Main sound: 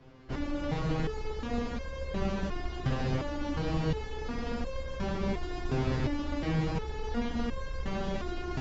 fan